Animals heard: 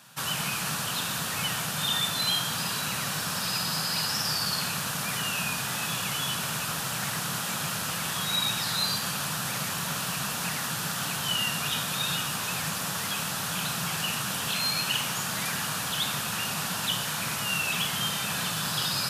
Hermit Thrush, Orange-crowned Warbler